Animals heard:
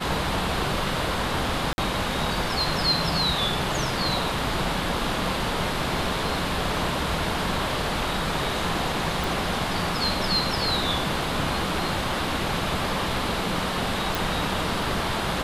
Cabanis's Ground-Sparrow